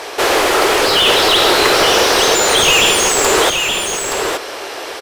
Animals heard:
Black-throated Blue Warbler, Blackburnian Warbler, Red-eyed Vireo